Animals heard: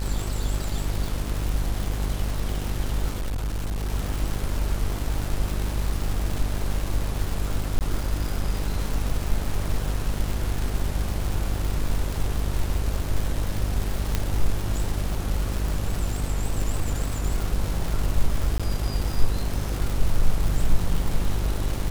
Black-and-white Warbler, Black-throated Green Warbler, Ovenbird